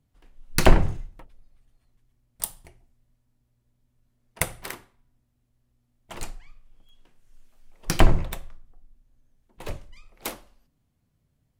Doors Wooden CloseOpenKnobRattle
A recording of opening, closing, locking, and unlocking my bedroom door.
close, door, doors, house, household, knob, latch, lock, open, rattle, shut, slam, wooden